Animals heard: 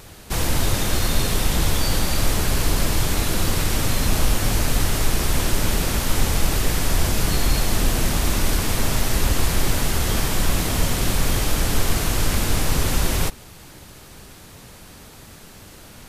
Black-throated Green Warbler, Winter Wren